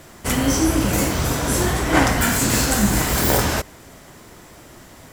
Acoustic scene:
restaurant